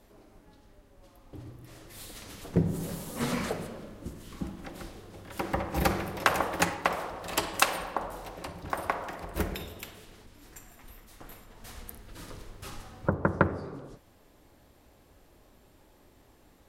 Opening, closing, knocking and locking the door. Recorded with Zoom H1 build-in stereo mic.
close, knock, lock, open, stereo